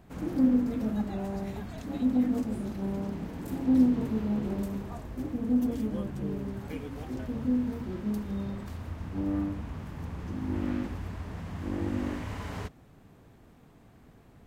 Ambiance in the streets of Copenhagen, with cars passing. A tuba player practises somewhere
city, street, voice, field-recording, ambiance, tuba, streetnoise